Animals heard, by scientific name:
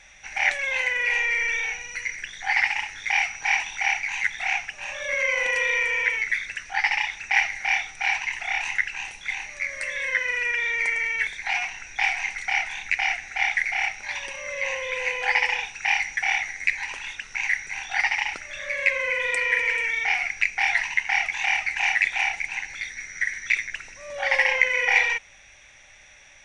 Boana raniceps, Leptodactylus podicipinus, Physalaemus albonotatus, Pithecopus azureus